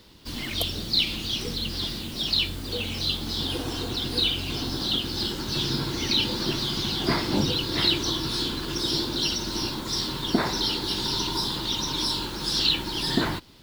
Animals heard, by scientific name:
Bradyporus dasypus